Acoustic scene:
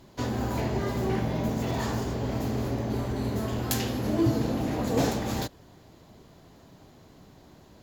cafe